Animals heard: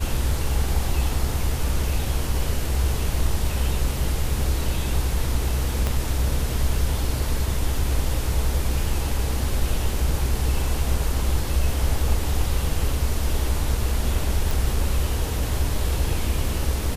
Red-eyed Vireo